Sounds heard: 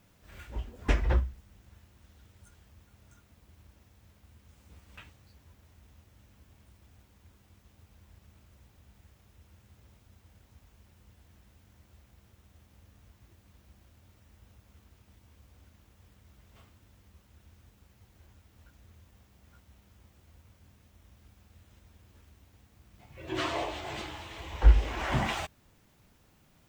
footsteps, toilet flushing